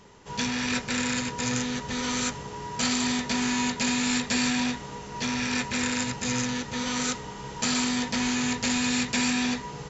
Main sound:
slide rail